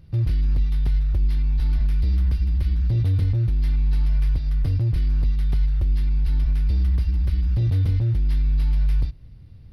super chill vibes rock loop, my guy
electricguitar, groovy, guitar, hats, loop, rock